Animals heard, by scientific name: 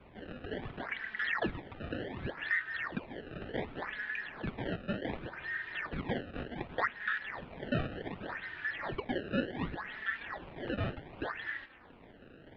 Boana bischoffi, Leptodactylus latrans, Sphaenorhynchus surdus